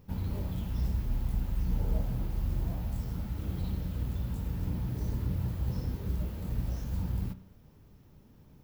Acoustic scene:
residential area